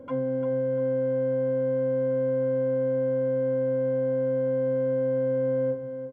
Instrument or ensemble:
renaissance organ